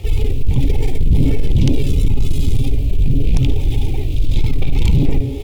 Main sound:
mosquito